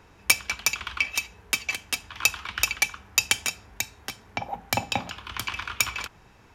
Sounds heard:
cutlery dishes, keyboard typing